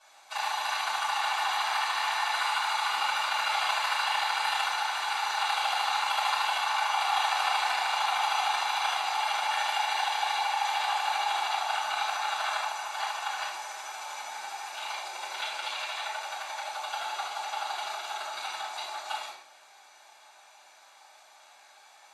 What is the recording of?
DeJur Electra - 8mm Movie Camera - 03
Film rolling through 8mm Movie Camera
Recorded on Tascam DR-40
8mm, Camera, Cinematic, Film, Free, Movie